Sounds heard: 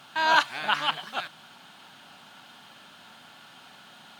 laughter, human voice